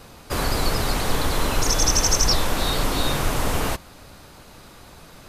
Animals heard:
Mountain Chickadee, Yellow-rumped Warbler